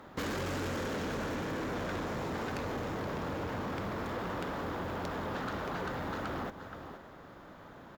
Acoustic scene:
street